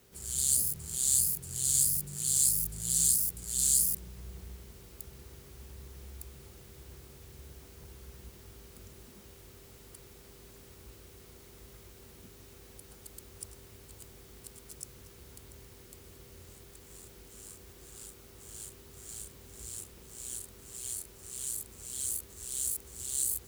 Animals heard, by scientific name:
Myrmeleotettix maculatus